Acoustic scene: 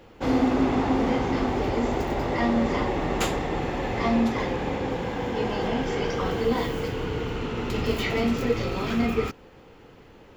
subway